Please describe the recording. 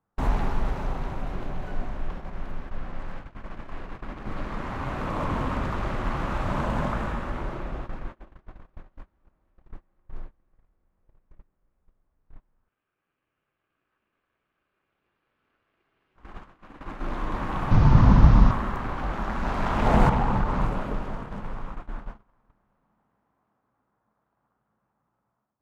BG SaSc Car Passes Cobble Street Road Medium Speed Berlin
Car Passes Cobble Street Road Medium Speed Berlin
Berlin, Car, Cobble, Medium, Passes, Road, Speed, Street